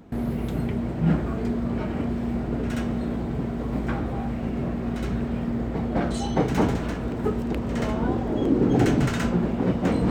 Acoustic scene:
subway